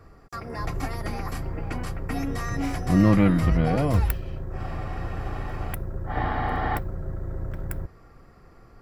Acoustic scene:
car